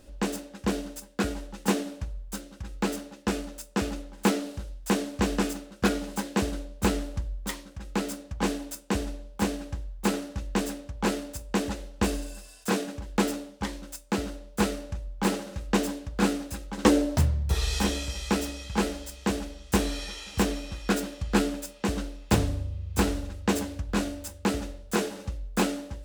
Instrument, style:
drum kit, neworleans